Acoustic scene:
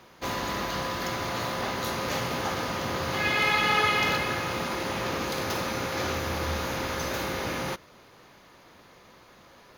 residential area